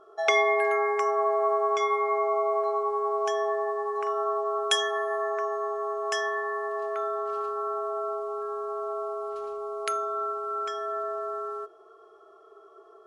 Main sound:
bell